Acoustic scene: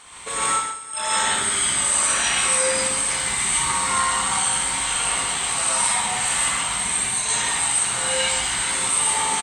cafe